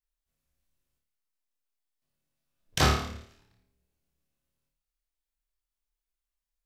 Slamming wooden door, changing distance, mike and side.